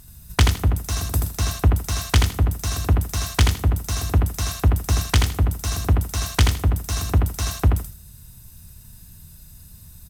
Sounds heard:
drum kit, percussion, musical instrument, music